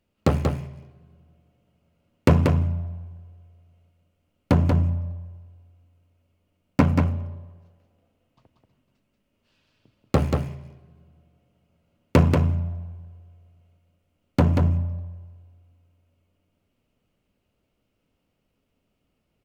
Tapping heavy Empty drum 1
Tapping heavy empty steel drum
Factory, Industrial, Metal, Metallic